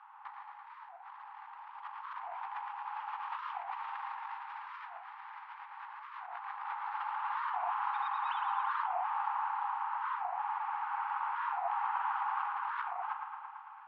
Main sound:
shout